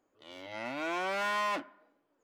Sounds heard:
livestock and farm animals and working animals, animal